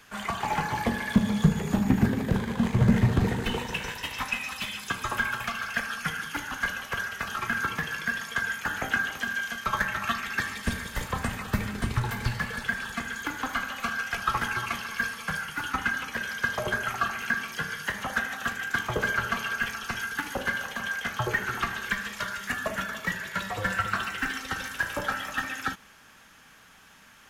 qy700juno106+harmonizer
A repeating synth line with recorded cutoff and effects changes
analog, delay, pitchshifter, synth, synthesizer